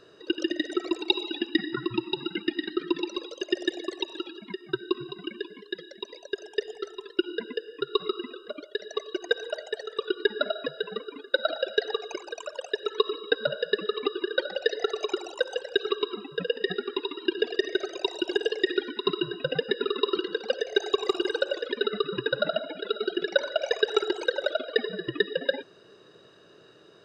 Basic treatment of voice with csound algorithm
csound, synthesis, granular, experimental